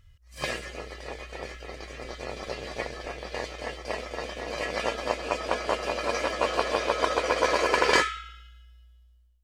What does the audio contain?
Hubcap rolling away from a car crash and rattling and clanging as it comes to rest. Actually, I needed the sound of a hubcap to add to an auto accident crash sfx and recorded this POT LID in my basement using my laptop computer, Audacity, and an inexpensive condenser mic. Hubcap2 is the pot lid rattling around and coming to rest on the linoleum covered floor in my basement. (The mic was closer to the POT LID for Hubcap2.)
pot-lid, accident, car, clang, linoleum, rattle, metal, auto, automobile, hub-cap, car-crash, hubcap, foley